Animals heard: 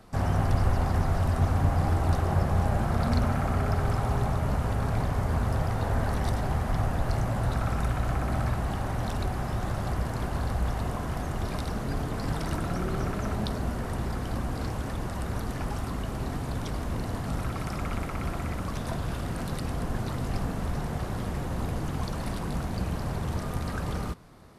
Downy Woodpecker